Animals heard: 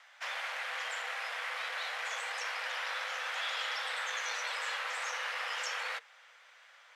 Rufous-capped Warbler